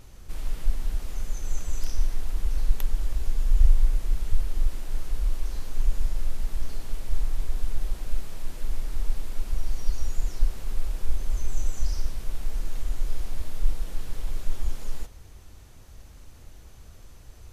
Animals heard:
American Redstart, Least Flycatcher